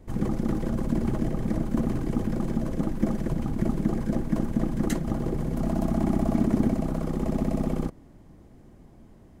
Rumbling AC
Recorded April 16th '10 using a M-audio microtrackII and their provided T-mic.
An air-conditioning unit with a very rough sound to it. In the middle of the recording I turn it off, then turn it to a higher fan speed, which seems to get the motor running more smoothly, then end with it back at it's bubbling and gurgling lowest setting.